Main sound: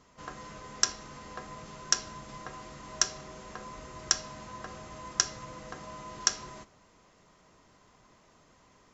valve